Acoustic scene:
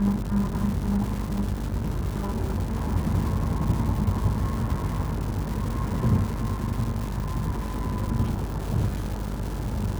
car